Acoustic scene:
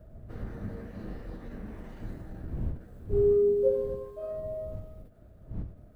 elevator